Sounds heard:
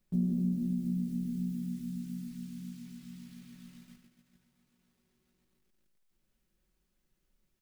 drum, percussion, musical instrument, music